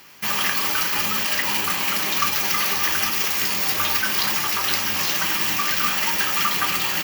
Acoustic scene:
restroom